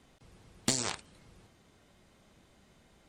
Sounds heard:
fart